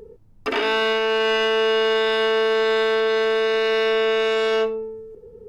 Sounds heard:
bowed string instrument, musical instrument, music